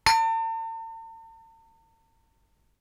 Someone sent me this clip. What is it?
Sample pack of an Indonesian toy gamelan metallophone recorded with Zoom H1.
gamelan, hit, metal, metallic, metallophone, percussion, percussive